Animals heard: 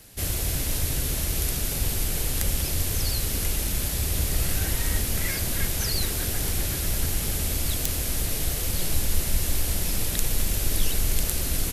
Erckel's Francolin, Eurasian Skylark, Warbling White-eye